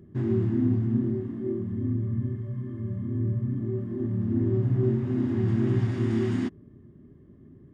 relaxation music #25
Relaxation Music for multiple purposes created by using a synthesizer and recorded with Magix studio.